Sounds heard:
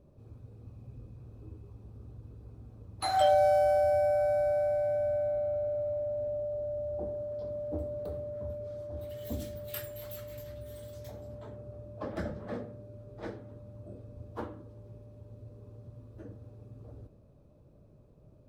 bell ringing, door open close, footsteps, keychain